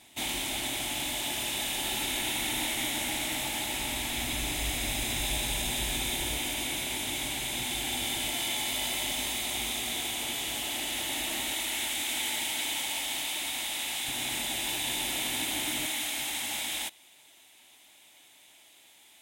Heavily processed noise
Mucking about throwing a lot of filters and effects onto white noise.